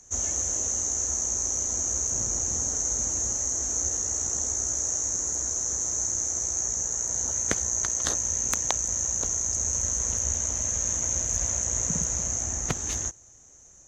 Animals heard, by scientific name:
Arunta perulata